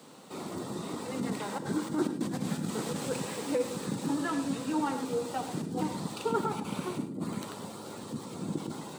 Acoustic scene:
residential area